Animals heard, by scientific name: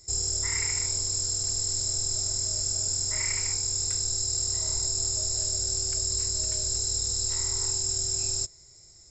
Boana albopunctata